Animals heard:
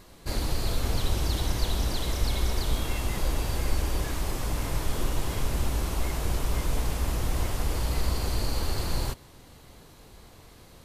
Black-throated Blue Warbler, Hermit Thrush, Ovenbird, Pine Warbler, Red-breasted Nuthatch